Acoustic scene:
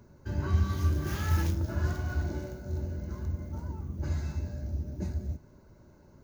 car